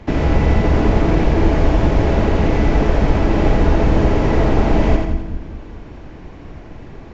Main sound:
fan